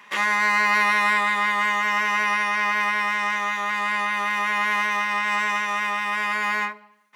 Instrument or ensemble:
cello